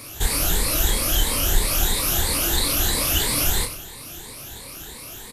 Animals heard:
Eurasian Skylark